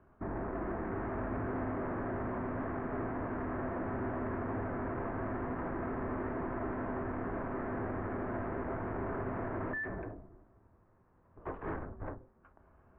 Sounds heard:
microwave